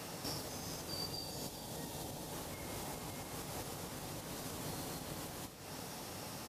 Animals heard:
Black-throated Green Warbler, Blue Jay